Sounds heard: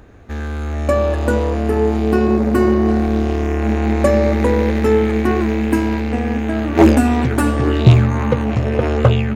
musical instrument, music